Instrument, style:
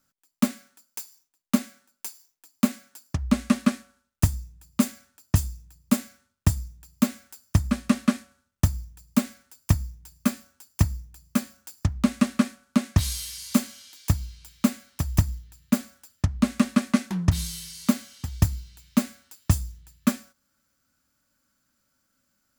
drum kit, rock